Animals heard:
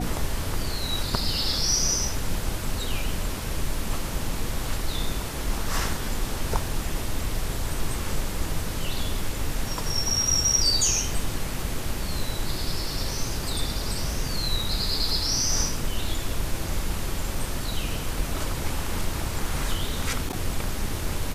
Black-throated Blue Warbler, Black-throated Green Warbler, Blue-headed Vireo